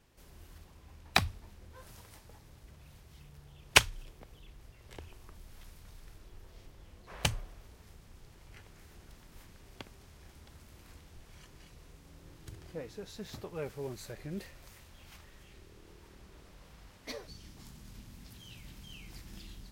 Digging a hole in earth with a pick